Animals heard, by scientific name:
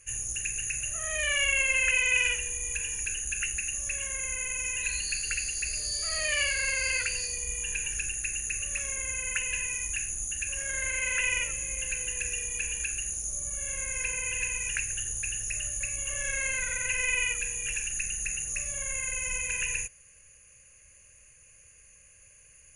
Elachistocleis matogrosso, Leptodactylus podicipinus, Physalaemus albonotatus